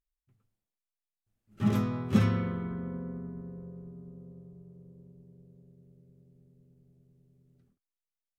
Nylon guitar - spanish pattern - E major
Spanish musical motif with classical guitar (nylon strings)
chord, spanish, guitar, classical, string, acoustic, music, major, nylon, e, f